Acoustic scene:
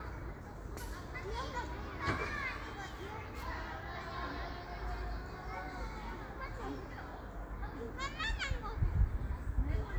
park